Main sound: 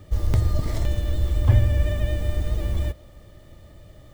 mosquito